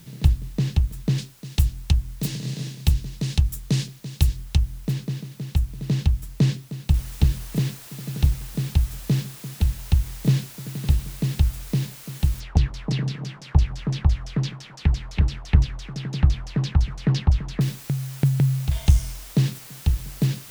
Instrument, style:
drum kit, rock